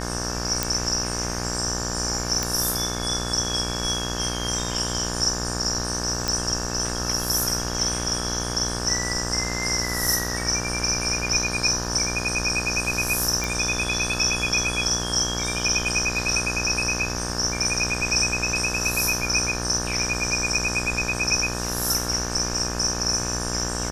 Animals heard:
Amazonian Grosbeak, Black-faced Antthrush, Buff-breasted Wren, Hauxwell's Thrush, Ruddy Pigeon, Screaming Piha, White-throated Toucan, unidentified bird